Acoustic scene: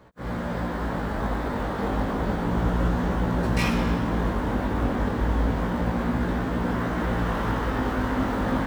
residential area